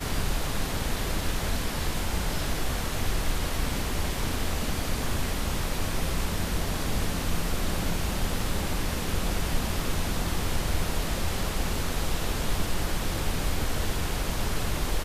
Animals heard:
Hairy Woodpecker